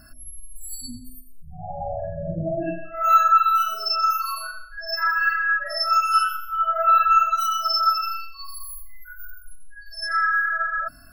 Another strange tune. I really don't remember it. bizarre.. i discovered this by using noise removal on raw data with audacity
creepy, glitch, odd, simple, weird, electric, lo-fi